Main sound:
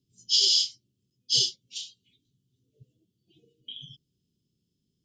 sniff